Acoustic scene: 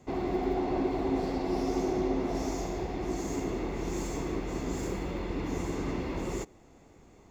subway